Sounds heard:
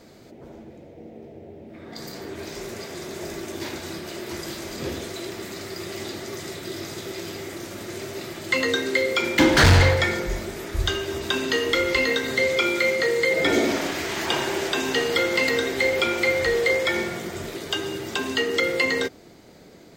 door open close, footsteps, phone ringing, running water, toilet flushing